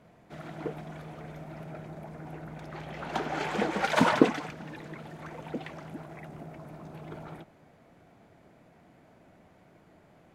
05.05.2016: 20.00 p.m. Sound recorded in Dubrovnik (Croatia) on the Lapad beach. Sound of the Adriatic waves between rocks. Sound background: motor boat engine. No processing (recorder: marantz pmd620 mkii + shure vp88).